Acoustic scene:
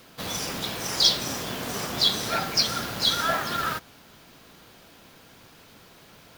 park